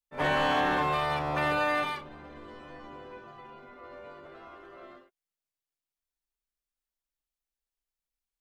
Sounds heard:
organ, keyboard (musical), musical instrument, music